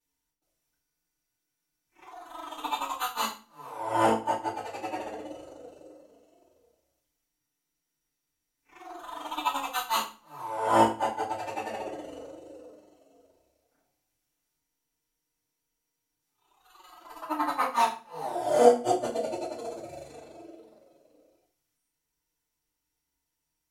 crazy seal pass<CsG>
granular passby. Created using Alchemy synth
scifi, effect, sounddesign, sound-design, whoosh, sci-fi, digital